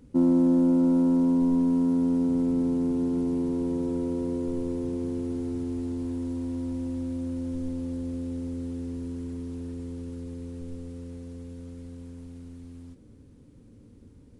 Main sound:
piano